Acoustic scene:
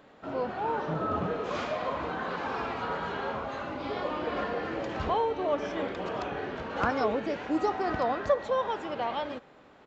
crowded indoor